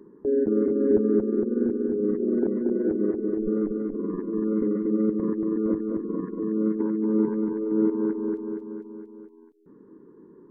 Patch #34 - Higher pitched version of Organ A3. >> Part of a set of New Age synths, all made with AnologX Virtual Piano.